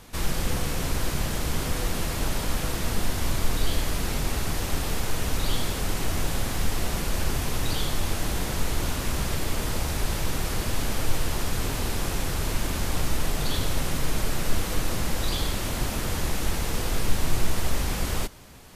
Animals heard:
Yellow-bellied Flycatcher